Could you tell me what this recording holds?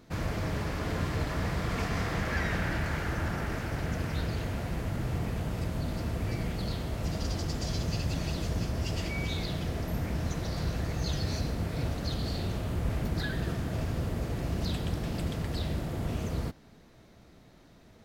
park city urban small winter birds light traffic distant seagulls Montreal, Canada
birds, seagulls, city, traffic, park, Canada, winter, light, Montreal, urban, distant, small